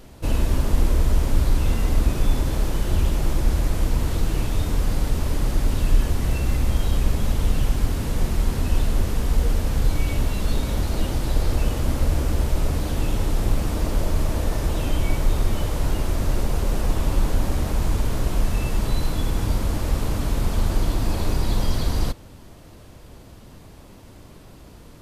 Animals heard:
Hermit Thrush, Ovenbird, Red-eyed Vireo